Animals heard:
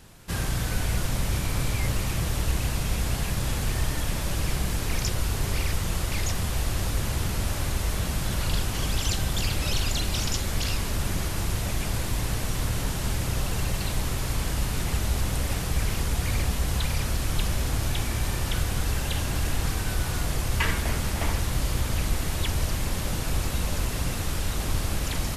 White-browed Sparrow-Weaver